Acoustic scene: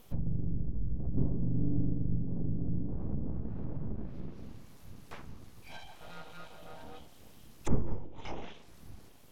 elevator